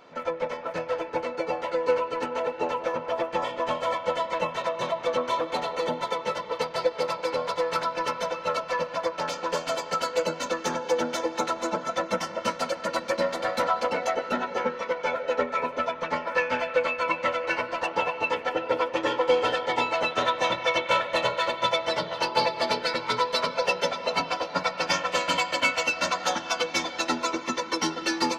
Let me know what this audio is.
PiCycle Seamless
Saturation, Arpeggio, Plucked, Wide, Electronic, Synth, Strings, Space, Tape